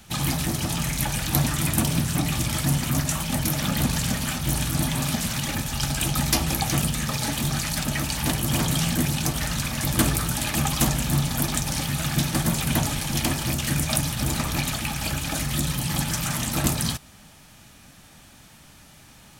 water run from tap faucet into large metal sink2 close
from, metal, faucet, sink, large, into, water, tap, run